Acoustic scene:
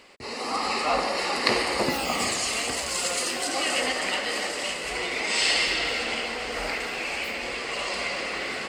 subway station